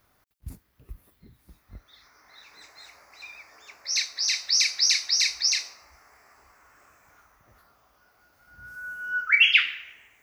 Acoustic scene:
park